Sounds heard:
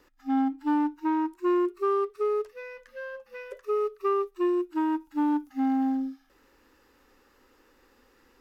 wind instrument and woodwind instrument, musical instrument, music